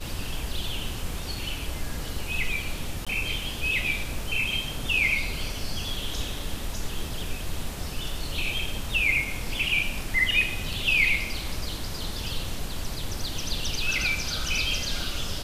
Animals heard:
American Crow, American Robin, Ovenbird